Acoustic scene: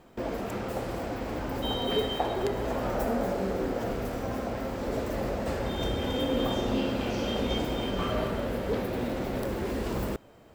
subway station